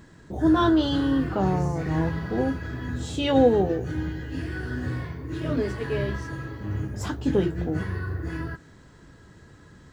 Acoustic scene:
cafe